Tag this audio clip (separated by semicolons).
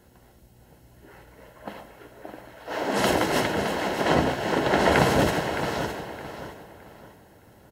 Jacket; Flapping; Cloth; Foley; Clothing; Shacking; Plastic; Movement